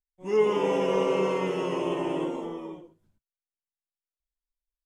Recorded a small crowd of people booing with disapproval. Was done with a condenser microphone and a sound/mixing program, Reaper v4.77. Suitable for radio effect.